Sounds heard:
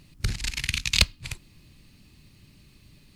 scissors, domestic sounds and home sounds